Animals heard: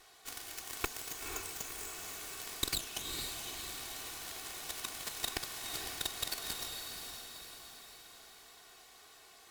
Black-throated Blue Warbler, Black-throated Green Warbler, Blackburnian Warbler, Blue-headed Vireo, Winter Wren